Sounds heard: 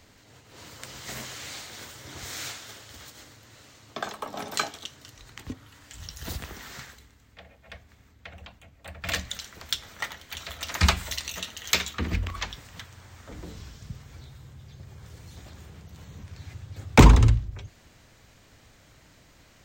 door open close, keychain